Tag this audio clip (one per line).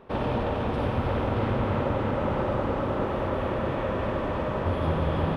brains
flesh
gore
gross
horror
soundscape
spaghetti
squelch
sticky
zombie